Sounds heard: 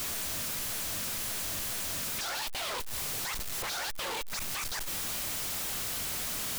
scratching (performance technique), musical instrument, music